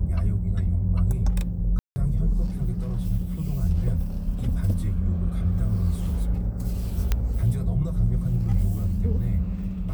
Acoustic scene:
car